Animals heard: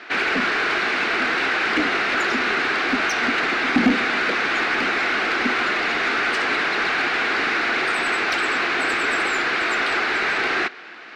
Mouse-colored Penduline-Tit